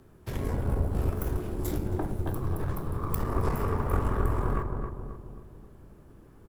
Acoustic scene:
elevator